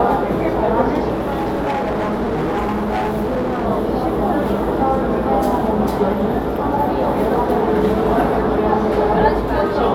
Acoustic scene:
crowded indoor